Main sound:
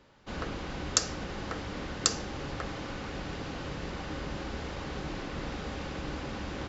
valve